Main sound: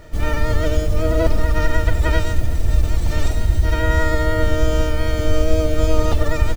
mosquito